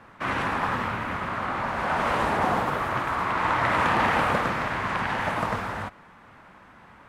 Up-close recording of a highway in Ventura, California.